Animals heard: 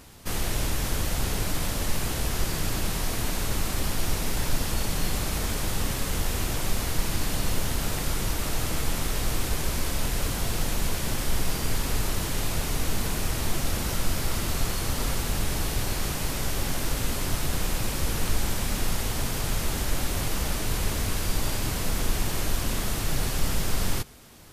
Black-throated Green Warbler